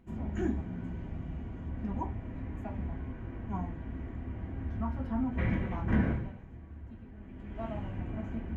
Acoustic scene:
bus